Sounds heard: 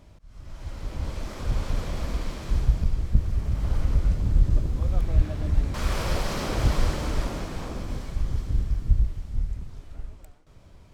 ocean, water